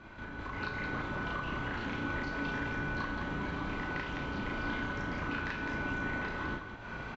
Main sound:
pump